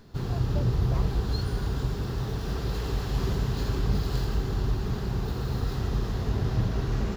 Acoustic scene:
car